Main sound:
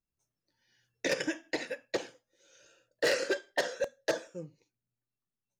cough